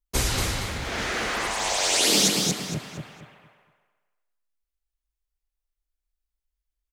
Radio Imaging Element
Sound Design Studio for Animation, GroundBIRD, Sheffield.
bed, bumper, imaging, radio, splitter, sting, wipe